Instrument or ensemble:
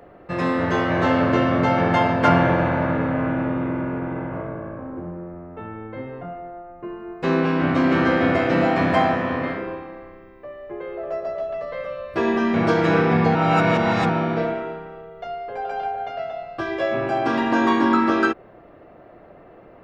solo piano